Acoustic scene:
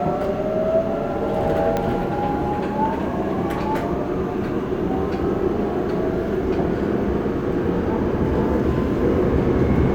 subway